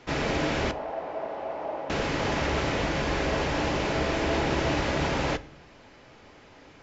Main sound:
fan